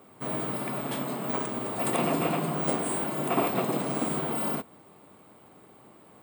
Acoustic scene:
bus